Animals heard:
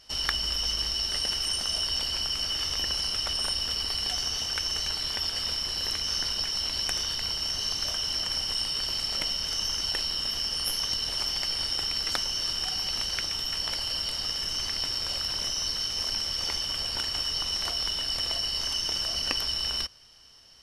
White-eared Ground-Sparrow